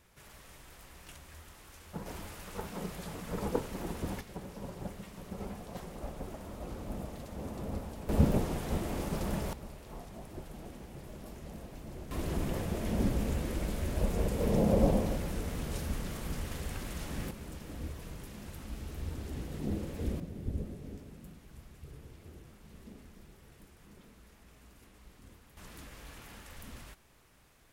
suburban rain
A thunderstorm in the suburbs. Rain falling on streets, with occasional cars going by, and thunder.
thunder, rain, weather, storm, lightning, urban